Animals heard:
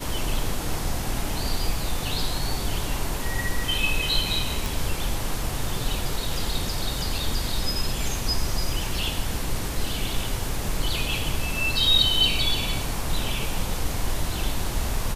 Eastern Wood pewee, Hermit Thrush, Ovenbird, Red-eyed Vireo